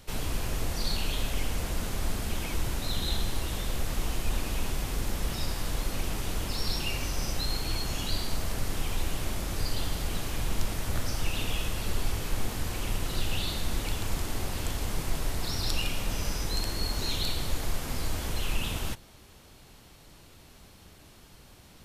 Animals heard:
Black-throated Green Warbler, Red-eyed Vireo